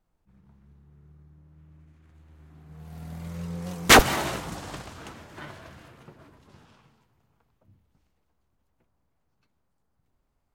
Car Crash M-S
Actual Mid-Side recording, of an actual Peugeot 406 hitting an actual Ford KA.
Exterior, M-S decoded to stereo.
Sehnheiser MKH418 > Sound Devices 788t